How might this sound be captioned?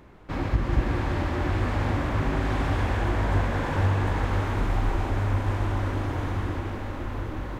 Street at night with cars
Recorded out of an open window on the first floor of a street in a city. Someone closes a car door. There are cars driving through and a tram arrives in the distance.
ambience, car, cars, city, door, field-recording, night, street, tram